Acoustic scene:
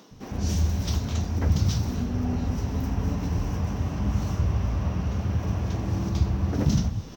bus